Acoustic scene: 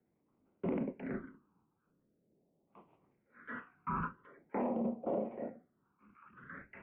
kitchen